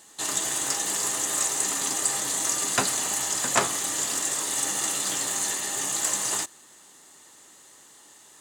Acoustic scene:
kitchen